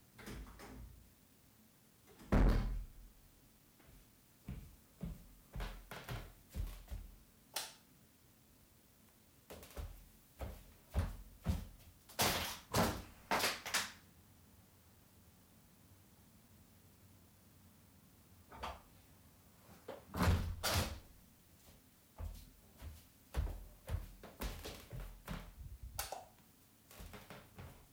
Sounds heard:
door open close, footsteps, light switch, window open close